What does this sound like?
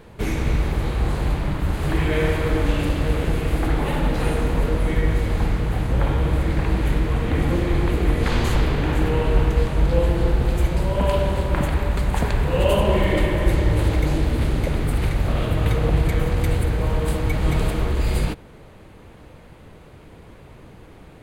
09-kiev-church-priest-blessing-squeek
Inside an orthodox church in kiev, we can hear hushed voices and a priest blessing people. This recording has a typical sneaker squeek on the stone floor.
priest, kiev, field-recording, orthodox, squeak, church, blessing